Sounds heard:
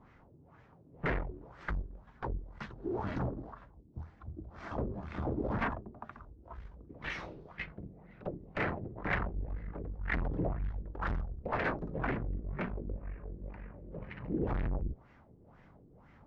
footsteps, wardrobe drawer open close, window open close